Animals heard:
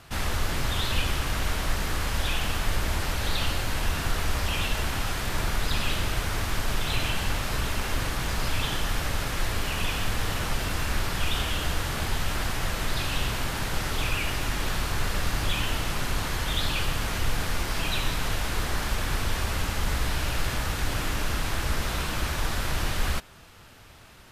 Red-eyed Vireo